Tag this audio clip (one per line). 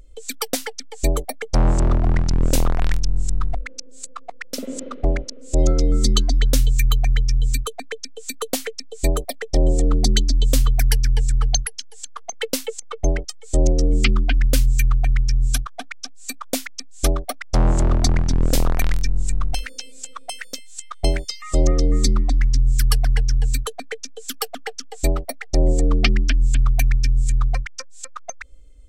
digital
dub
dubstep
echo
loop
minimal
modular
pan
panning
reggae
synth
synthesizer